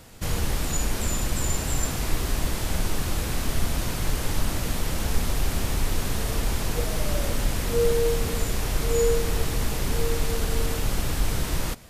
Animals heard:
Golden-crowned Kinglet, Mourning Dove